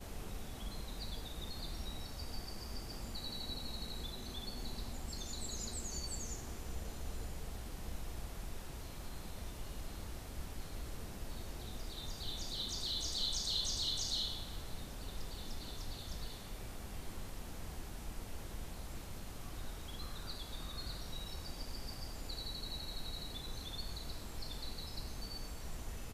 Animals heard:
American Crow, Black-and-white Warbler, Ovenbird, Winter Wren